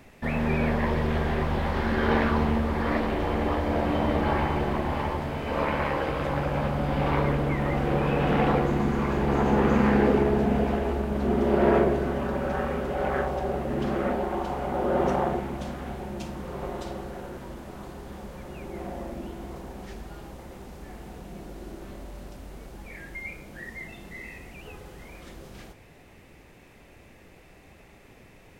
A blackbird sings and a helicopter passes around five o'clock p.m. on the sixteenth of June 2007 in Amsterdam. Recorded with an Edirol cs-15 mic plugged into an Edirool R09,